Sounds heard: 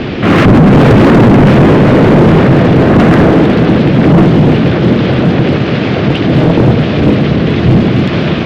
thunder, rain, water, thunderstorm